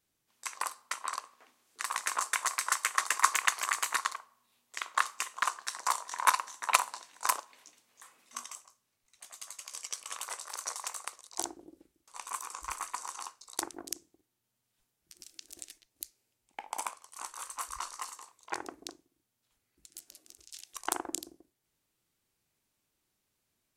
shaking dice in a cup, high quality
dice, playing